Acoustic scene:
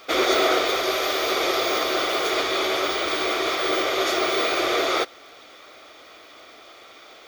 bus